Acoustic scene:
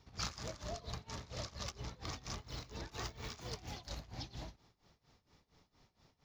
park